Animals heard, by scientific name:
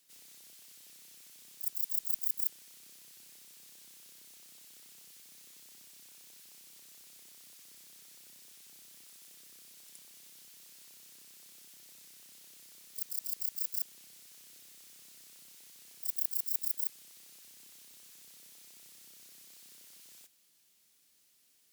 Modestana ebneri